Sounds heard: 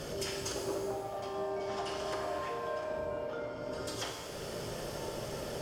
cutlery dishes, phone ringing